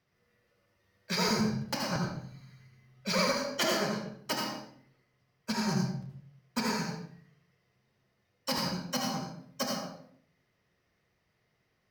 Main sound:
cough